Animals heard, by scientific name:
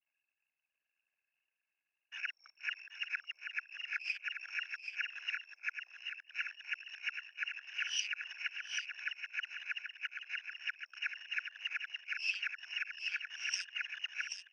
Dendropsophus minutus, Leptodactylus podicipinus